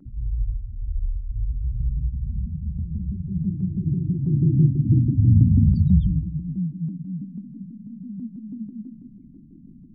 spaceport operator number one five zero
layered sounds of spacecraft coming and going, futuristic space port or something like that.
Enjoy, use anywhere. Send me a comment if you want! I'd like some feedback.
landing, taking-off, space, spacecraft, panning, soundscape, audacity